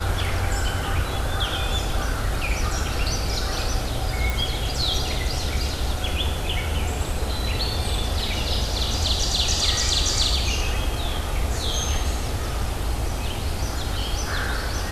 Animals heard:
American Crow, Gray Catbird, Ovenbird